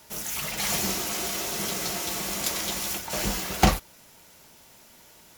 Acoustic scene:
kitchen